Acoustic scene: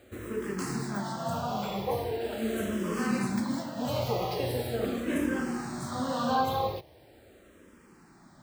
cafe